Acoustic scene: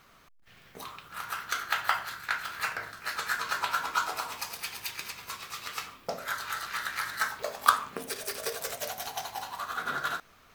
restroom